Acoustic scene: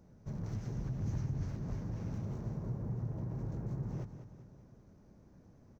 car